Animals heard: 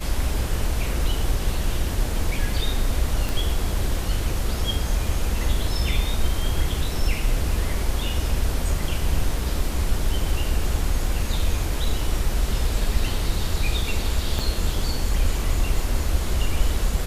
Black-capped Chickadee, Ovenbird, Red-eyed Vireo